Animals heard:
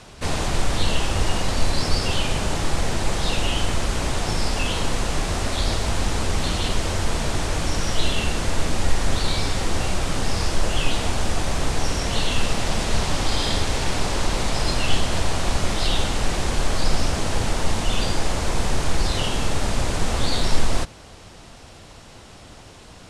Hermit Thrush, Red-eyed Vireo